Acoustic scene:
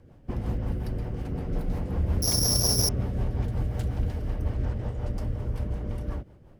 car